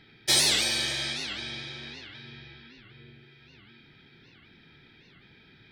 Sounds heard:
crash cymbal, cymbal, percussion, musical instrument, music